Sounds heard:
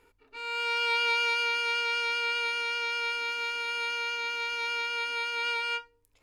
bowed string instrument, musical instrument, music